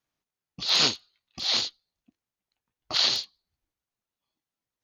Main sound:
sniff